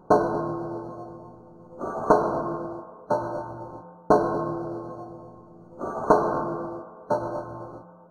Anvil loop
Various loops from a range of office, factory and industrial machinery. Useful background SFX loops
machine, office, factory, plant, machinery, loop, sfx, industrial